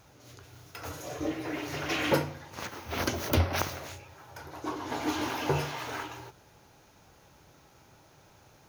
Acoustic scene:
restroom